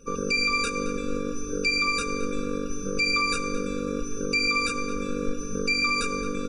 Another ambient loop with a percussive sound. Loopable @90bpm.